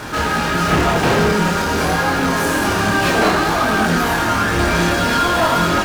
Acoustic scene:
cafe